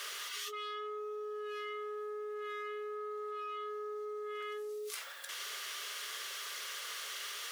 Clarinet - Gsharp4 - bad-dynamics-tremolo
Part of the Good-sounds dataset of monophonic instrumental sounds.
instrument::clarinet
note::Gsharp
octave::4
midi note::56
good-sounds-id::828
Intentionally played as an example of bad-dynamics-tremolo